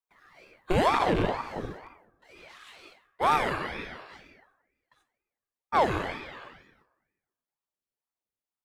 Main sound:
sigh